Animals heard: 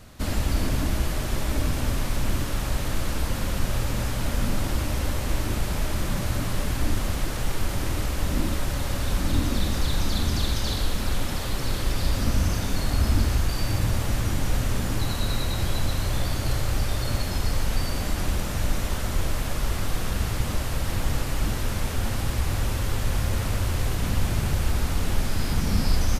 Black-throated Blue Warbler, Ovenbird, Winter Wren